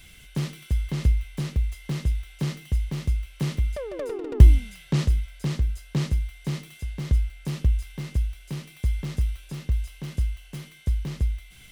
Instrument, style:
drum kit, latin